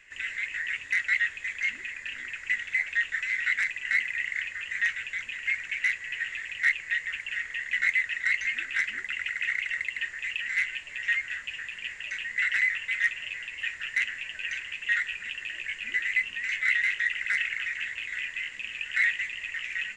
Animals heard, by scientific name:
Boana bischoffi, Leptodactylus latrans, Physalaemus cuvieri, Sphaenorhynchus surdus